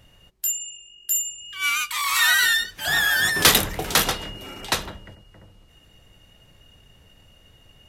BAIXERAS Benjamin 2020 2021 BikeAccident
Using a bicycle horn and a compressed air inflator, I wanted to recreate the sound of two bicycles braking and crashing into each other. I used a synthetic sound to make the bikes collide with each other.
accident, bicycle, bike, braking, horn, rider, shock